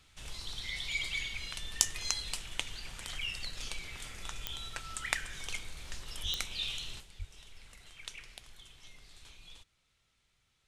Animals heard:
Apapane, Iiwi, Japanese Bush Warbler, Omao